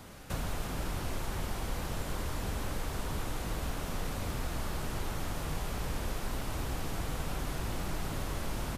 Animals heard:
Golden-crowned Kinglet